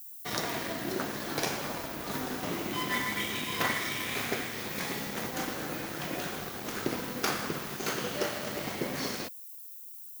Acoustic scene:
subway station